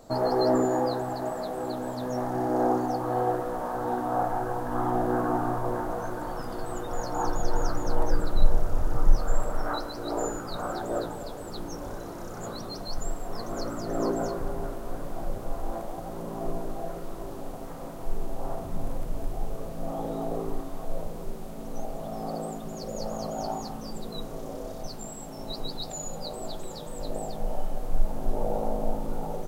Sk 310308 3 plane wren woodpecker
A spring day in late March 2008 at Skipwith Common, Yorkshire, England. The sounds of a wren, a distant woodpecker, and general woodland sounds including a breeze in the trees.
ambience, atmosphere, bird, bird-song, field-recording